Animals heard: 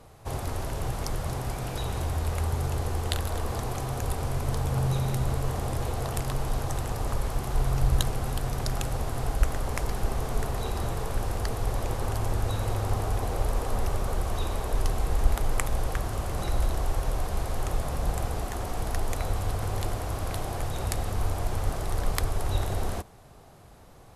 American Robin